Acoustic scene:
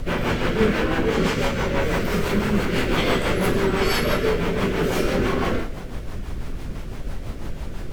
subway station